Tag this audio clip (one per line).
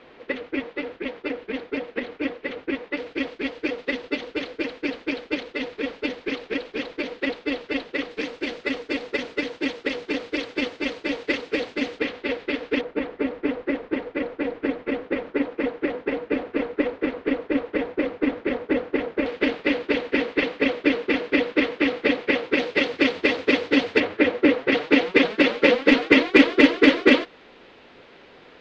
cinematic
evil
foley
granular
space
synthesis
synthetic